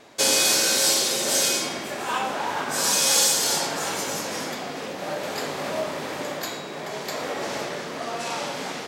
workers cuban alley +bandsaw
Group of cuban men working in an alley-like street in old Havana, recorded from 100m away. bandsaw heard frequently, resonating off buildings.
alley, bandsaw, construction, crowd, cuba, echo, walla, workers